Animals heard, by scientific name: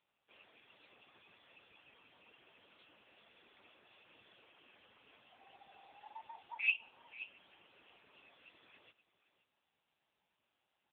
Dendropsophus minutus, Dendropsophus nanus